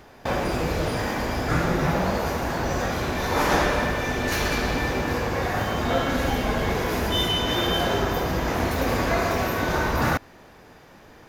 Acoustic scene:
subway station